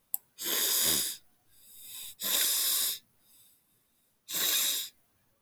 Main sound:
sniff